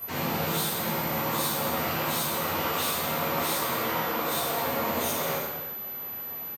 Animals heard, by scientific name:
Dorisiana noriegai